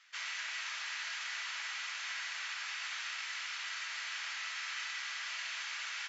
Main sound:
fan